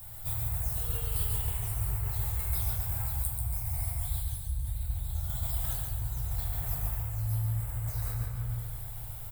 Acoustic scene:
residential area